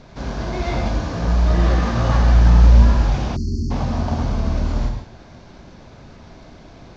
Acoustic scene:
street